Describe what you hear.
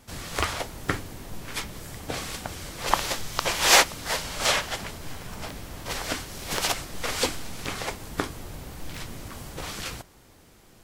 carpet 02b socks shuffle doormat
Shuffling on carpet: socks. Recorded with a ZOOM H2 in a basement of a house, normalized with Audacity.
footsteps, steps, footstep